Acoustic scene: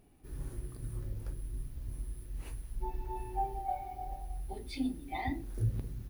elevator